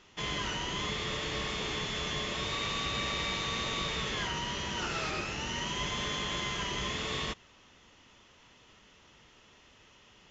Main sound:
pump